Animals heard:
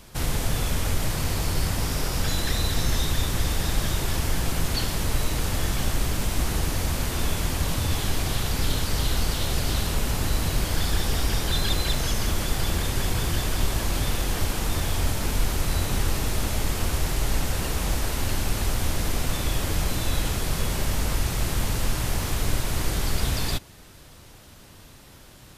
Black-throated Green Warbler, Blue Jay, Hairy Woodpecker, Ovenbird